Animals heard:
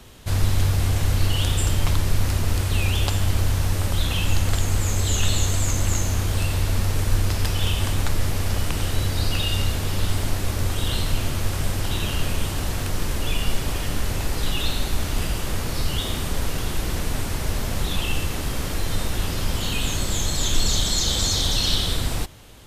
Black-and-white Warbler, Hermit Thrush, Ovenbird, Red-eyed Vireo